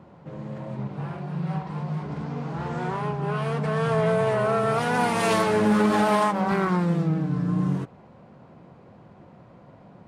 Raceway Cars Racing 2 - Great drive-bys
raceway, engines, driving, engine, rev, racing, cars, revving, speedway, drive, motor